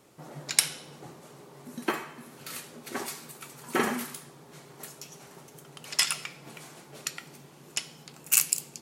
garlic press mincer